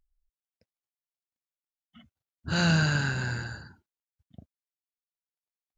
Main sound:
sigh